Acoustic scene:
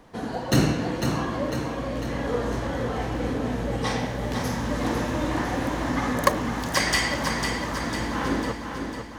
cafe